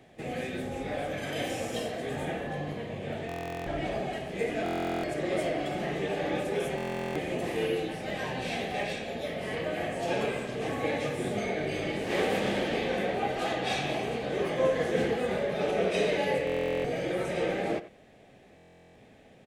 Restaurante MUAC Walla voces cubiertos 3
Este es un ambiente de la cafeteria que se encuentra en el Museo Universitario de Arte Contemporaneo (MUAC), lo grabé con una Zoom H4n que llevaba en mi bolsa aquel día.
This is an atmosphere of the cafeteria that is in the University Museum of Contemporary Art (MUAC), I recorded it with a Zoom H4n that I had in my bag that day.